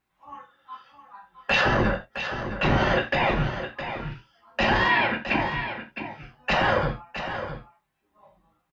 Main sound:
cough